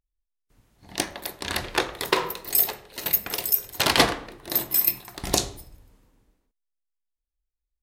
opening doors
On recording you will hear the door open with the big keys. Recorded on basement.
basement, doors, key, keys, lock, opening